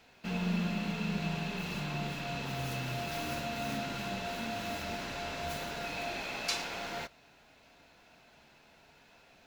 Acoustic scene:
subway